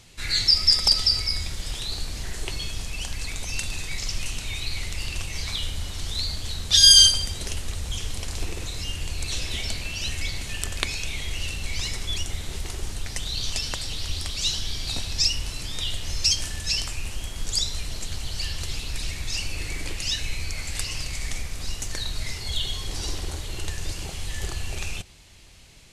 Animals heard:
Apapane, Chinese Hwamei, Hawaii Amakihi, Hawaii Creeper, Iiwi, Omao, Red-billed Leiothrix, Warbling White-eye